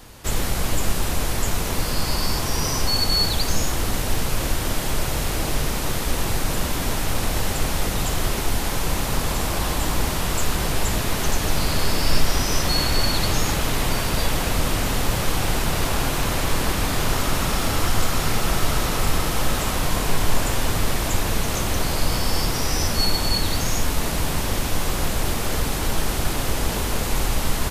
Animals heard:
Black-throated Green Warbler, Hairy Woodpecker, Red Squirrel